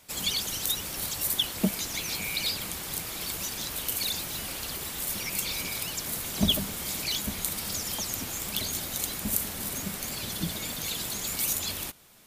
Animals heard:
Scarlet-chested Sunbird, Slate-colored Boubou